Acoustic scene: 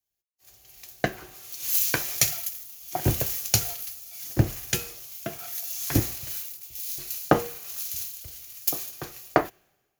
kitchen